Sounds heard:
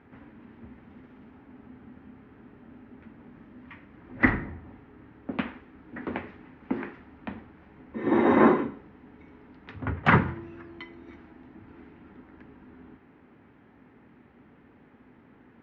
cutlery dishes, footsteps, microwave